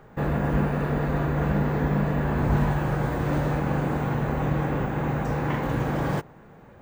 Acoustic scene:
elevator